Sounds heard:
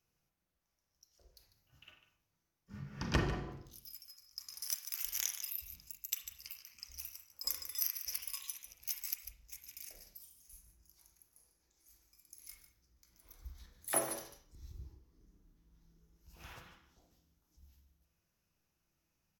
door open close, footsteps, keychain